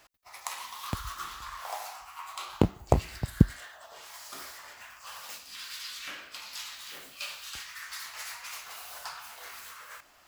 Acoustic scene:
restroom